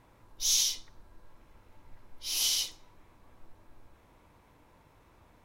Three quick shhhh! sounds from my own voice
Recorded with a zoom mic
shh, shush